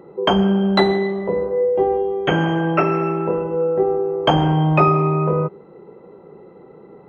Dark loops 208 piano with melody long loop 60 bpm
This sound can be combined with other sounds in the pack. Otherwise, it is well usable up to 60 bpm.
dark, 60, piano, bpm, bass, 60bpm, loop, loops